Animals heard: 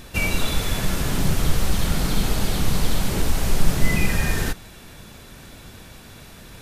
Ovenbird, Wood Thrush